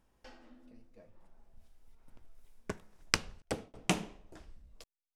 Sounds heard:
walk and footsteps